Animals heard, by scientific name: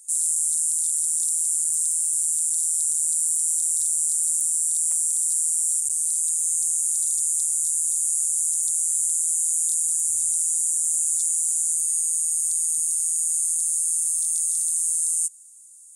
Diceroprocta eugraphica